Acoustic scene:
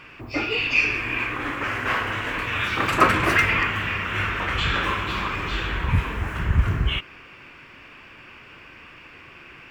elevator